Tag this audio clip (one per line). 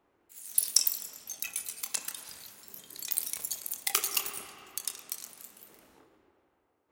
crackle
crunch
crush
drop
eggshell
ice
splinter